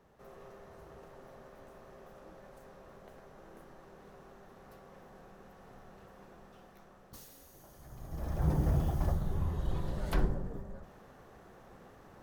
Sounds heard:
subway and metro and underground, rail transport, vehicle